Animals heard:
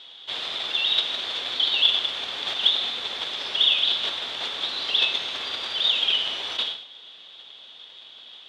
Black-throated Green Warbler, Red-eyed Vireo